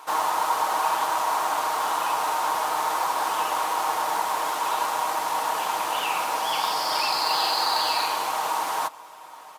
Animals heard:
Pine Warbler, Red-eyed Vireo, Scarlet Tanager